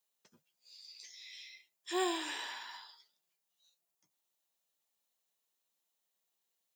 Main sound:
sigh